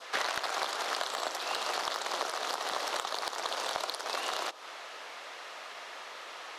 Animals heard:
Brown Creeper, Great Crested Flycatcher